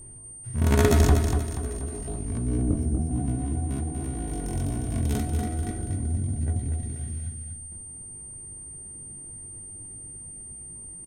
Wood Plank Scraping Close-Mic Long
Scraping a plank. Recorded in Stereo (XY) with Rode NT4 in Zoom H4.
wood, scratch, rubbed, grind, file, rubbing, shuffled, wooden, grinding, scrape, block, squeaky, scraping, plank, squeaking, shuffling, scratching, filing